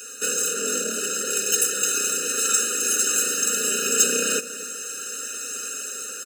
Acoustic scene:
residential area